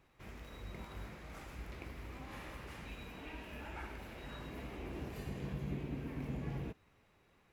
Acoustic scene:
subway station